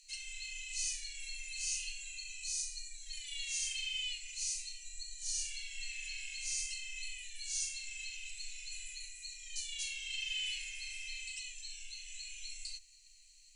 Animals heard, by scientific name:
Adenomera diptyx, Dendropsophus nanus, Leptodactylus podicipinus, Physalaemus albonotatus